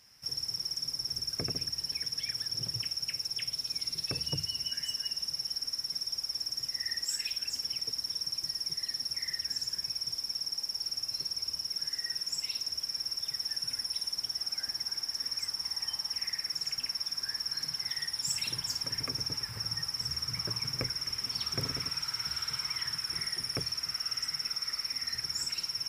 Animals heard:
African Bare-eyed Thrush, Gray Wren-Warbler